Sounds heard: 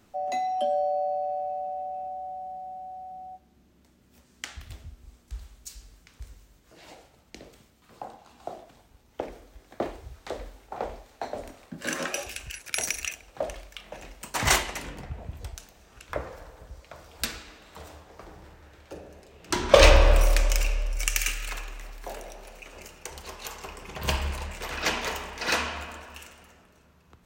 bell ringing, door open close, footsteps, keychain